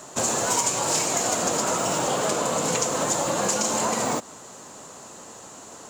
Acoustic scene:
cafe